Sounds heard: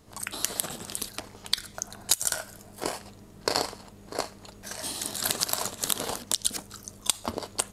chewing and mastication